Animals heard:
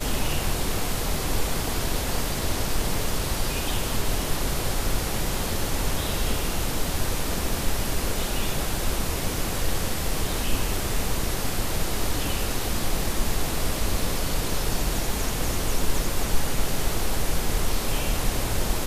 Black-and-white Warbler, Red-eyed Vireo